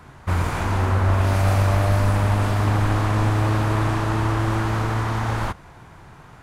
Motorway-Traffic-Jet-Airliner-Flyover
Motorway jubnction with overfling airliner
Jet, Motorway, Jet-Arliner, Traffic, Airplane